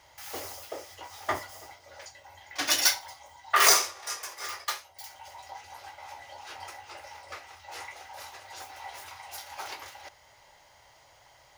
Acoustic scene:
kitchen